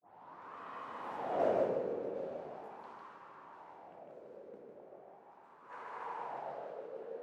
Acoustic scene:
subway station